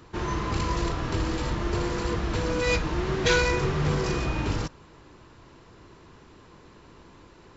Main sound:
slide rail